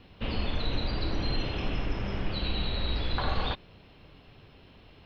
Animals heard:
Red-eyed Vireo, Winter Wren, Yellow-bellied Sapsucker